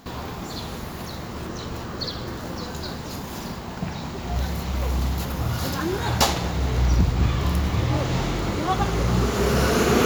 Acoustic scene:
residential area